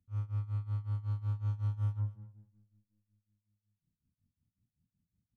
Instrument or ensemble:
contrabass